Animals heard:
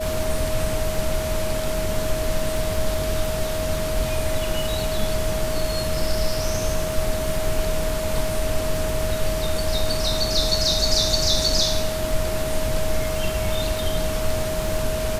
Black-throated Blue Warbler, Ovenbird, Swainson's Thrush